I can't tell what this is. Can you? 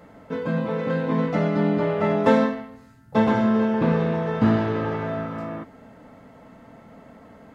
Silent Movie - Sam Fox - Hurry Music (take2)
Music from "Sam Fox Moving Picture Music Volume 1" by J.S. Zamecnik (1913). Played on a Hamilton Vertical - Recorded with a Sony ECM-99 stereo microphone to SonyMD (MZ-N707)
1920s, film, movie, piano, silent-film